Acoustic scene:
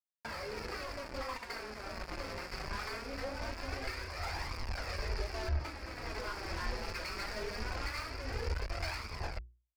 restaurant